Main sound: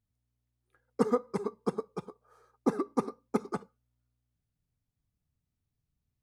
cough